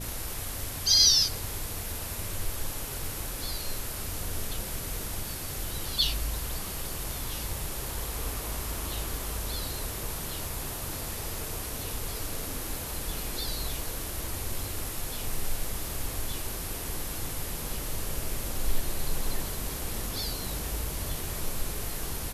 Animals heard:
Hawaii Amakihi